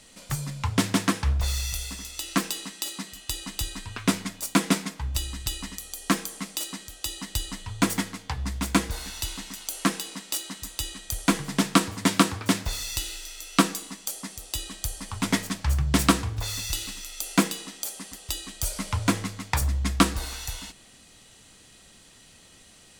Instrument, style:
drum kit, afrocuban